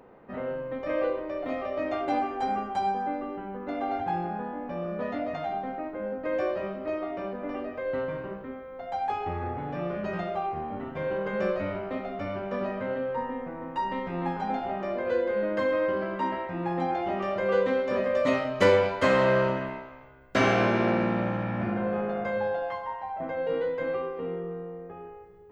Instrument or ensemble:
solo piano